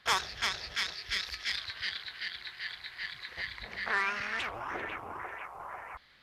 fun with a microphone and a reel-to-reel.
voice, sound-effect, tape, sound